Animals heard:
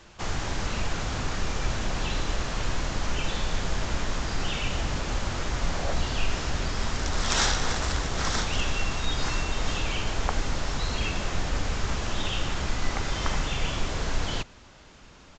Hermit Thrush, Red-eyed Vireo